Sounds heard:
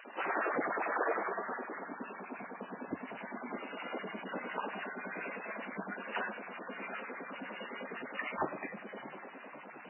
running water, toilet flushing